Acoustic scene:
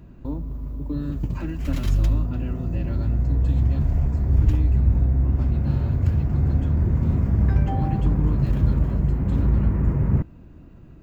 car